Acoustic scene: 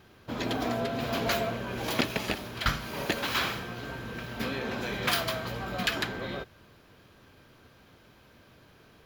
restaurant